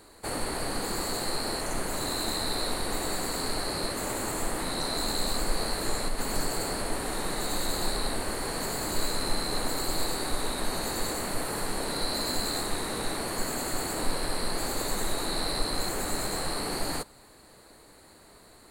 Rivers and crickets in Chinese town (Songpan)